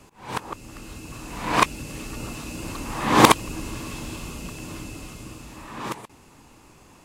Computer Mouse Manipulated
Me dropping a computer mouse on a table manipulated by reverse function and speed/pitch changes.
computer, mouse, MTC500-M002s13